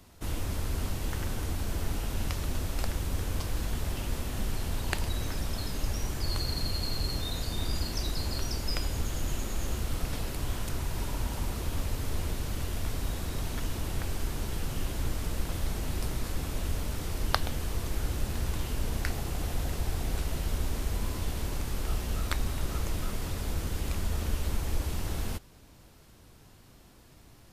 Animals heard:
Winter Wren